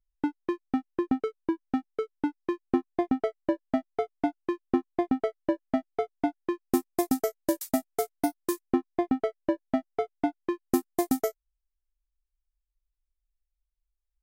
Little, happy tune - 22.10.2015
A little track I did using nanoloop for Android.
It's always nice to hear what projects you use it for.
For more stuff you can also check out my pond5-profile:
Or on the Unity Asset Store (including free assets):
easy, gaming-console, 80s, 90s, positive, retro, nanoloop, comedy, 8-bit, handheld, achievement, chiptune, console, adventure, video-game, eightbit, digital, funny, cartoon, medium-tempo, happy, chip, gaming, game, uplifting, vintage, proud, fun, cheerful, music